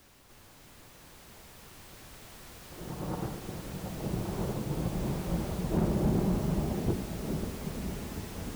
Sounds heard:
rain, thunderstorm, water